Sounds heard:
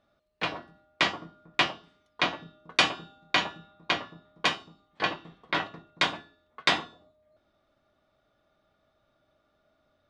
tools